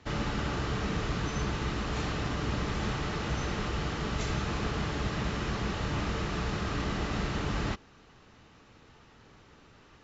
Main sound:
fan